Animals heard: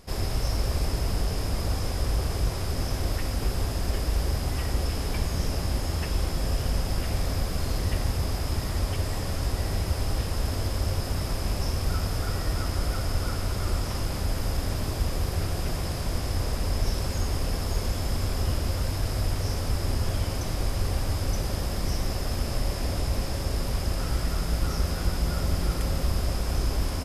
American Crow, Common Grackle